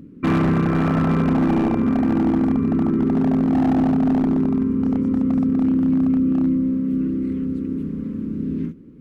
Fading piano chord without initial attack, high chord, some noise in background
drone, high